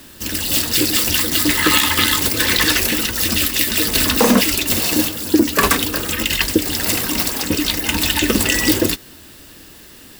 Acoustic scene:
kitchen